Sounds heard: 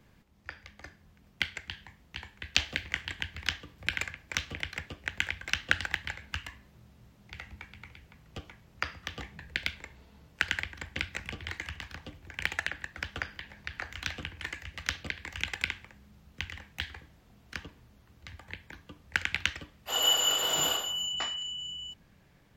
bell ringing, keyboard typing